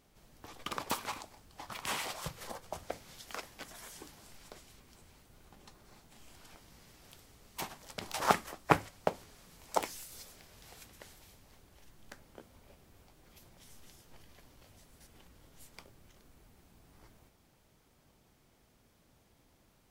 concrete 05d summershoes onoff
Putting summer shoes on/off on concrete. Recorded with a ZOOM H2 in a basement of a house, normalized with Audacity.
step, footsteps, steps